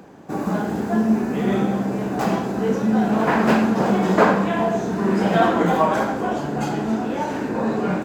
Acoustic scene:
restaurant